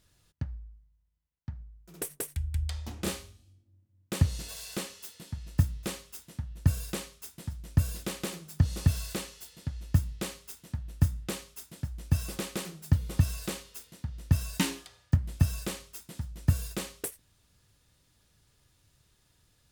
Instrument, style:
drum kit, jazz